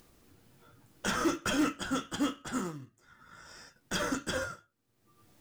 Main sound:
cough